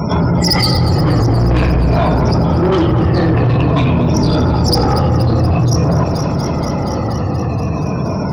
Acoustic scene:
residential area